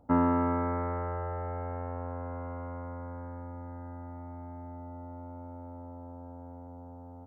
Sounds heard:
piano, keyboard (musical), musical instrument, music